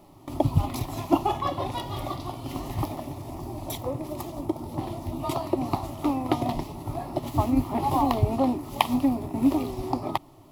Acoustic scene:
park